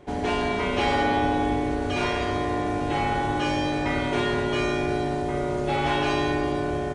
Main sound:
bell